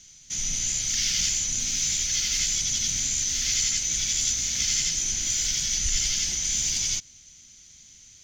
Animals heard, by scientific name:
Pterophylla camellifolia